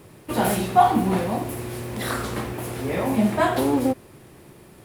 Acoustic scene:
crowded indoor